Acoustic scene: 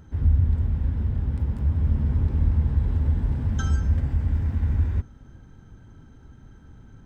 car